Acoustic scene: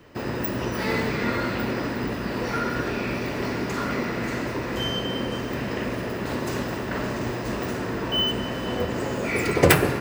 subway station